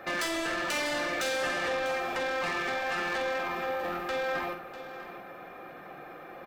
short piano piece played in Garagband. which i then added some reverb to with Argeiphontes Lyre by Tom Erbe.